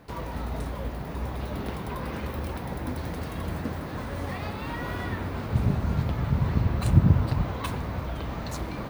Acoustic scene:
residential area